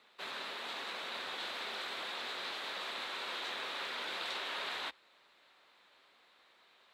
Lluvia audio original
Sonido de lluvia grabada mientras caía sobre el techo de láminas de latón de una casa campestre. El audio está sin editar.
rain, relax, lluvia